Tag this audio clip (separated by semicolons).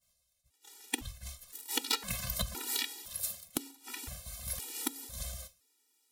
rustle; fall; leaf; rocks